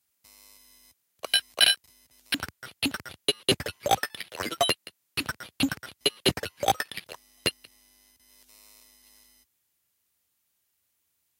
Circuit bent (dyslexic friendly) speak and spell toy transferred to computer via handy headphone output